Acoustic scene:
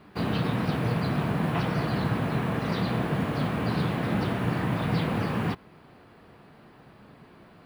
park